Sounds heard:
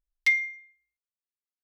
marimba and xylophone, mallet percussion, percussion, musical instrument, music